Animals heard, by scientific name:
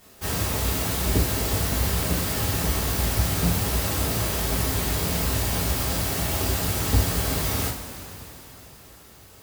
Gryllus bimaculatus